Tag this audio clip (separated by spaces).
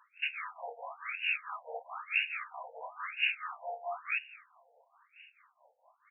Alien Electronic Machines Noise